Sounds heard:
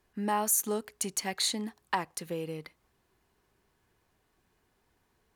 female speech and woman speaking, speech, human voice